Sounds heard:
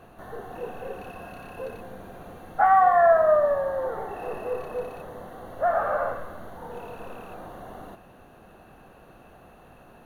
dog, domestic animals and pets, animal